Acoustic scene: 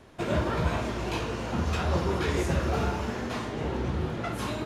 cafe